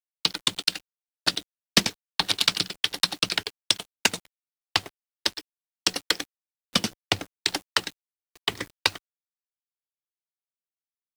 Typing on a Dell computer keyboard.
computer, dell, keyboard, keys, type, typing